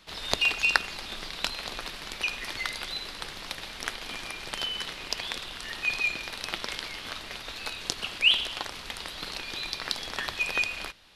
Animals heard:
Iiwi